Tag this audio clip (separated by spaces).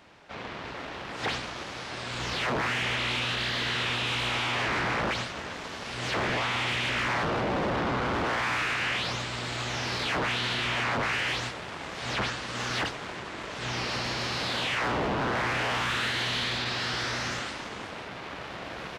Interference Noise Radio Radio-Static Static